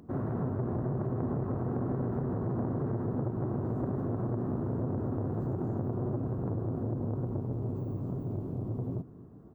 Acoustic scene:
car